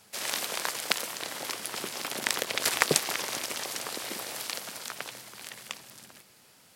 Small stone avalanche caused by dislodging some rocks from an overcrop.
Recorded with a Zoom H2 with 90° dispersion.
stone, slide, fall, destruction, avalanche, rock, rubble